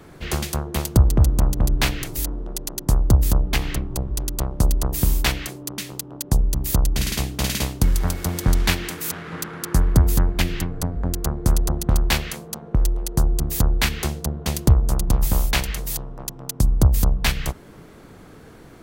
Alien Dream
effect, weird, cosmos, spaceship, groovy, music, dream, strange, edm, laser, ambient